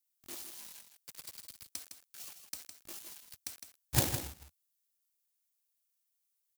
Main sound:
beep or bleep